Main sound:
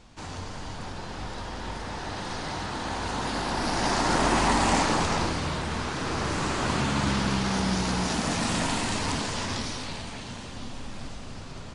rain